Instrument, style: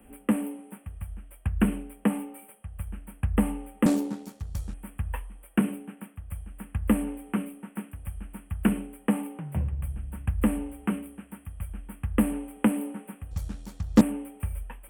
drum kit, rock